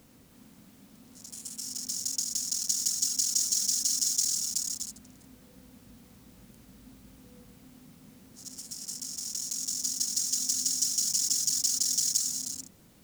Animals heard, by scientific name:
Chorthippus biguttulus